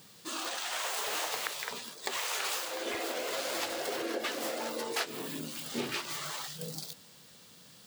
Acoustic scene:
elevator